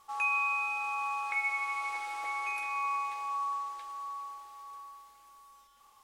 barneys chimes2
Windchimes
Recorded on Zoom H4n